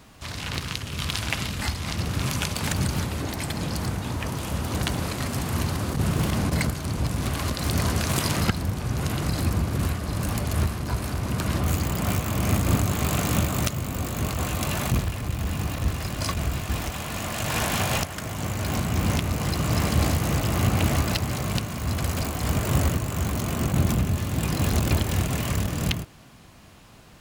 Bicycling Onboard Boardwalk
recorded on a Sony PCM D50
Bicycling, Boardwalk, Onboard